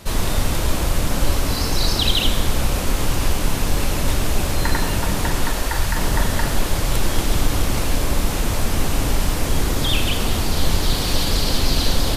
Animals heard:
Black-capped Chickadee, Mourning Warbler, Ovenbird, Red-eyed Vireo, Yellow-bellied Sapsucker